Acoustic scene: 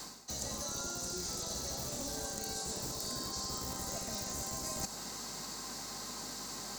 restaurant